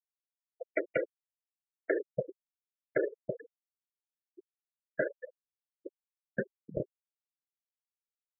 Chopping Salad Knife
recorded on a Sony PCM D50